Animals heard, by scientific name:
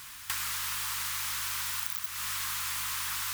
Poecilimon gracilis